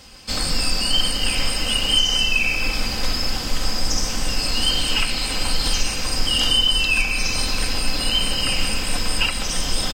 Thailand jungle morning crickets, birds echo +water drops on plants5 full natural
Thailand jungle morning crickets, birds echo +water drops on plants full natural
birds, crickets, drops, field-recording, jungle, morning, Thailand, water